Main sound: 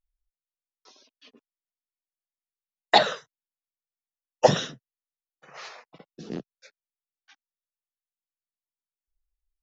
cough